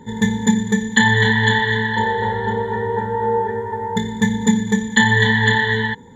120 Distressed Break
A heavily processed sound that works good as a break
120bpm, metallic, loop, atmospheric, rhythmic, processed, electronic, break